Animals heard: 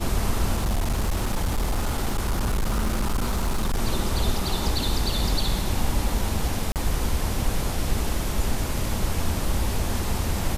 Ovenbird